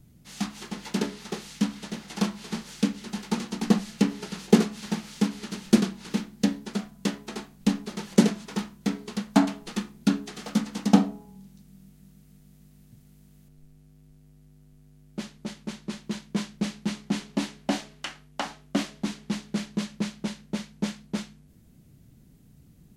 Sound of vintage Lefima metal Snare with metal brushes and wood-tip sticks. Equipped with Remo Legacy LA on top and Remo Ambassador Weather King on bottom side. Sorry for the 50Hz-hum!